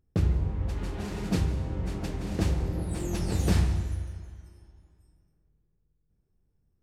Jingle Lose 00
A dark and serious orchestral jingle lose sound to be used in fantasy games. Useful for when a character is dead, an achievement has failed or other not-so-pleasant events.
death, epic, fail, fantasy, game, gamedev, gamedeveloping, gaming, indiedev, indiegamedev, jingle, lose, lost, sfx, video-game, videogames